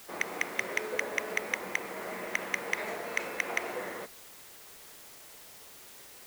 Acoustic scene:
cafe